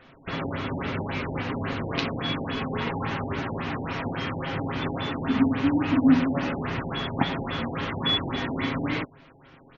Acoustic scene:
subway station